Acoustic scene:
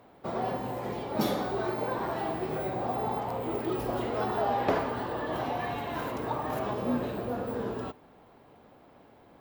cafe